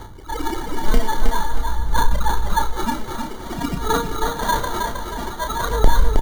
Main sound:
mosquito